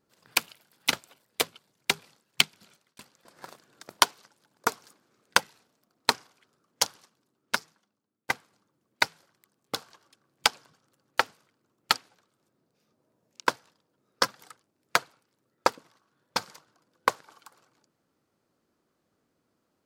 forest stick sticks wood hit carpenter woodcutter axe handmade manual work craft crafting handcraft handcrafting
hit, forest, craft, woodcutter, handcrafting, work, stick, axe, handmade, handcraft, wood, carpenter, manual, sticks, crafting